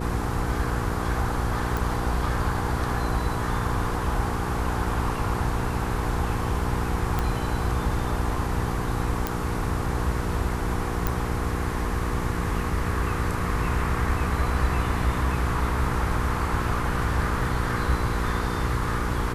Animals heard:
American Crow, Black-capped Chickadee, Northern Cardinal